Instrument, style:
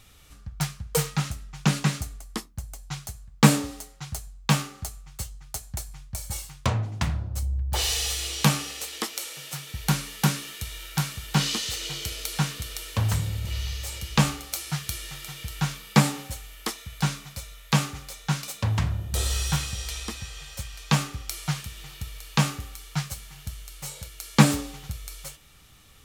drum kit, neworleans